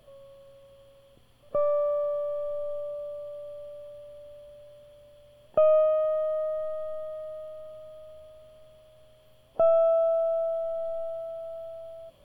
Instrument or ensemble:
electric guitar